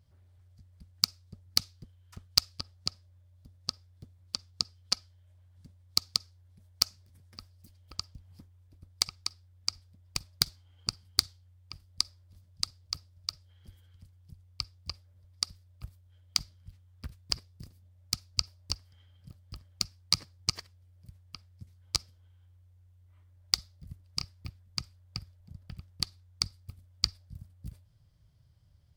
Tapping mini-mag flashlight on palm and fingers
Tapping a mini-mag flashlight into my palm and fingers
Tapping, hand, palm